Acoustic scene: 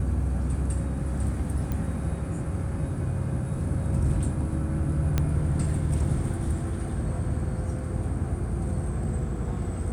bus